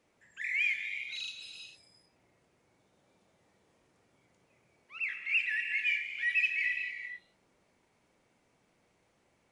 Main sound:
bird chirp